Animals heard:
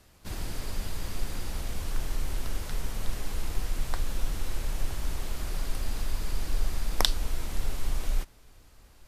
Dark-eyed Junco